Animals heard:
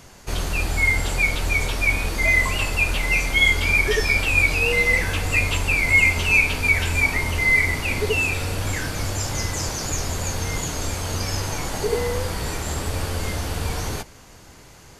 Andean Motmot, Russet-backed Oropendola, White-tipped Dove, Yellow-backed Oriole